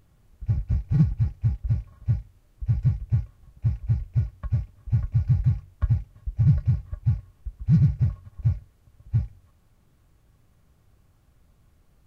Haptic Feedback
Cell phone vibrating on a hard surface, recorded from within.
I put a HTC Wildfire smartphone on top of a turned-over plastic IKEA bin and a Zoom H2 under it.
touchpad, communication, type, input, typing, nokia, phone, handy, cell, interaction, telephone, device, touchscreen, vibrator, smartphone, technology, mobile, touch-screen, vibration, touch-pad